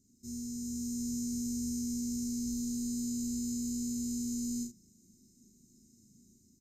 neon tube fluorescent light hum cu2 wider
fluorescent, light